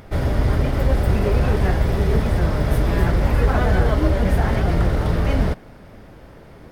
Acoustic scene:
bus